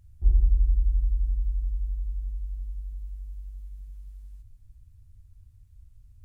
CR BowAndArrow
Sequence - shooting arrow from a bow
dowel, pillow, rod, violin